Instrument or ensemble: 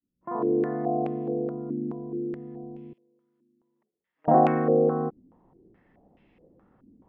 electric guitar